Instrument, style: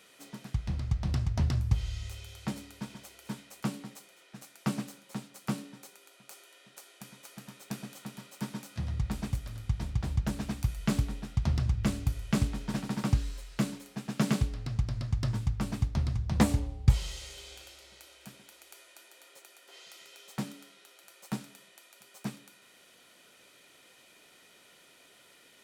drum kit, jazz